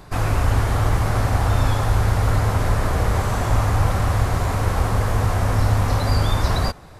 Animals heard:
American Goldfinch, Blue Jay, Northern Flicker